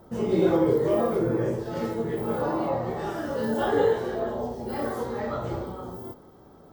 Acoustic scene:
crowded indoor